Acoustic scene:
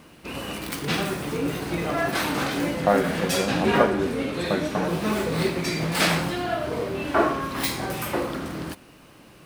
crowded indoor